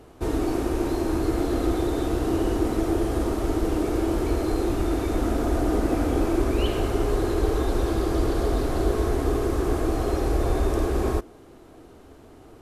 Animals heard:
Great Crested Flycatcher